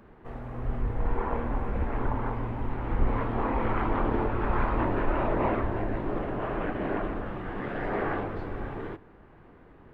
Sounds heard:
aircraft, vehicle